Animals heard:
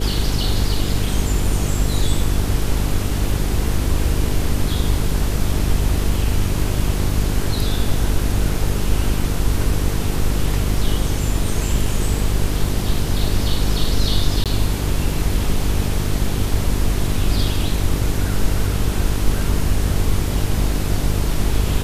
Blackburnian Warbler, Blue-headed Vireo, Ovenbird